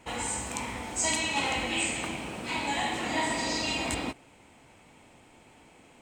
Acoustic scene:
subway station